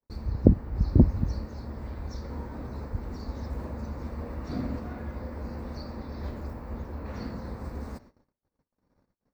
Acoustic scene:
residential area